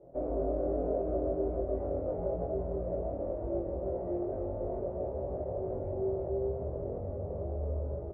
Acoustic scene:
bus